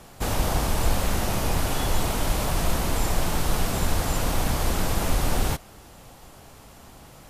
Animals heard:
Golden-crowned Kinglet, Hermit Thrush